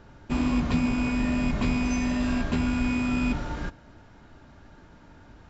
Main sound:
slide rail